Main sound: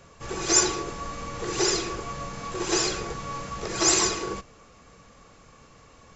slide rail